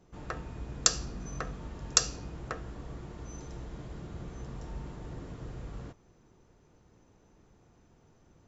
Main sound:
valve